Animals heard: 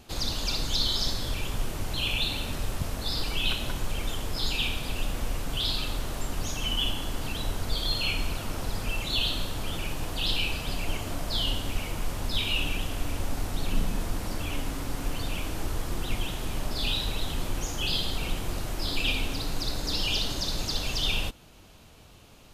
Black-capped Chickadee, Ovenbird, Red-eyed Vireo